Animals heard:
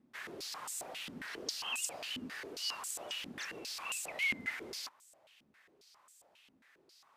Blue-naped Mousebird